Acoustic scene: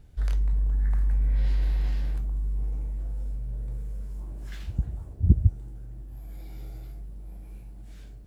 elevator